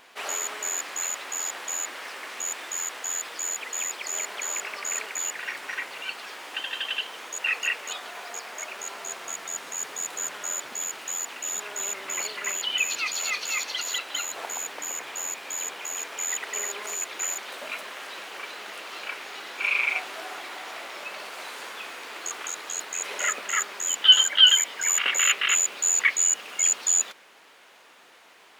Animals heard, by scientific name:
Natula averni